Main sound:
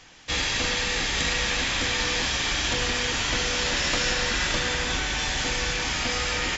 slide rail